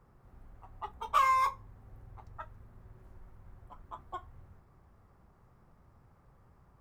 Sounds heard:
chicken and rooster, fowl, livestock and farm animals and working animals, animal